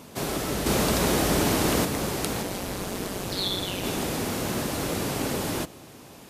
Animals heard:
Blue-headed Vireo